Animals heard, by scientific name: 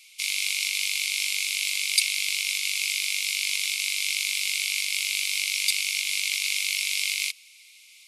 Leptophyes punctatissima